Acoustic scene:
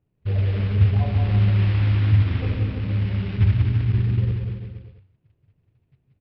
cafe